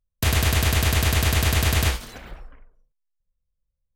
SCI-FI Weapon Burs (Dry)
Sci-fi style gun burst. Not a laser.